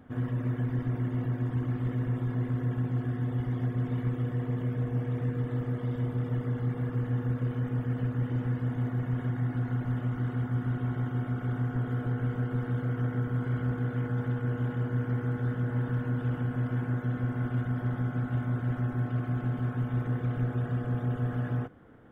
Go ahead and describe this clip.
Running microwave oven
Running a microwave oven.
drone, microwave, run